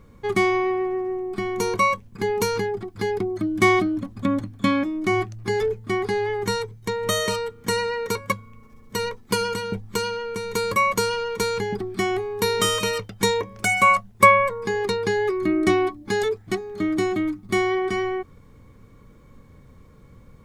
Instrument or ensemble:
acoustic guitar